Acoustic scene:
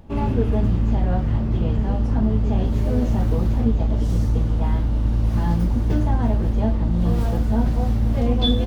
bus